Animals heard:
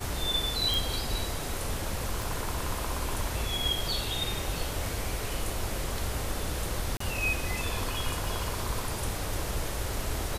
Hermit Thrush